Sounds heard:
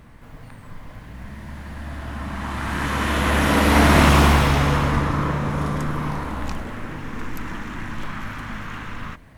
car passing by, car, motor vehicle (road), vehicle